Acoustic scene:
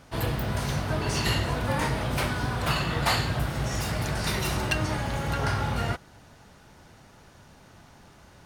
restaurant